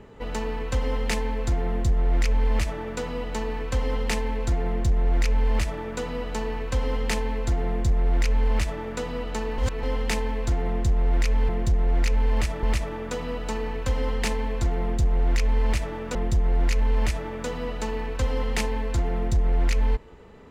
Hip-Hop Loop {Confused}
Another simple one! Hope you enjoy! Created on Fl Studio using Nexus, Gross Beat, TheBigBangTheory drum pack. 2/8/15 6:34pm
New, Music, Battle, Hip-Hop, years, Free, Fight, Drum, Loop, Beat, 2015, Fantasy, Kick, Trap, Snare, Confusing